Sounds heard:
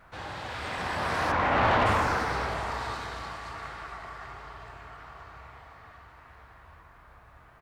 vehicle